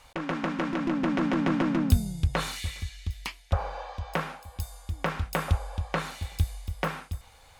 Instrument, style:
drum kit, blues